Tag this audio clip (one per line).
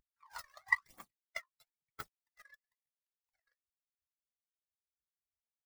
breaking
broken
debris
glass
shatter
smash
smashing